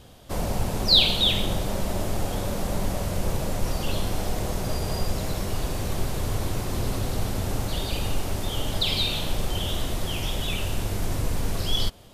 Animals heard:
Black-throated Green Warbler, Blue-headed Vireo, Red-eyed Vireo, Scarlet Tanager